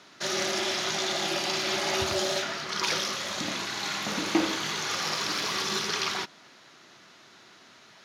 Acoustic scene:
restroom